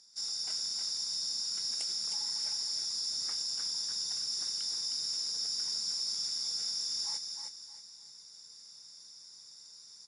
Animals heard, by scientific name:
Boana albopunctata